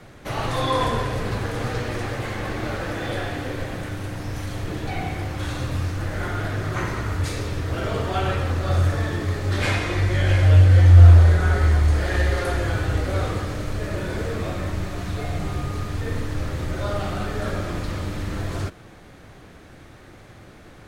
hall entrance of a building reverb ambient distant traffic in street
entrance, ambient, hall, indoors, distant, building, traffic, reverb